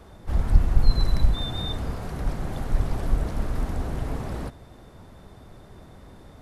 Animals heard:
Black-capped Chickadee